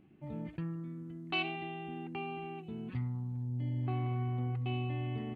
Guitar song
guitar, improvisation, matheus